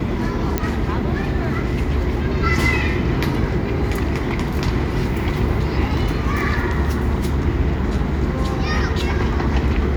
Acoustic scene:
residential area